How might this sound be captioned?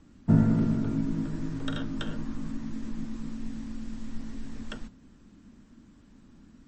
A -2oct muted creaky mechanics
Recorded in living room using a AKG C1000s mkIII
The piano hasn't been tuned in years and several of the mechanics are faulty.
Some artefacts may appear.
piano, Upright-piano, muted-strings